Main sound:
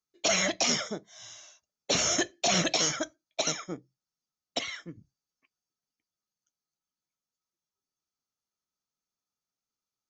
cough